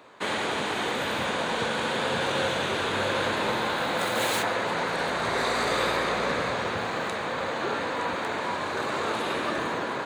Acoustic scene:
street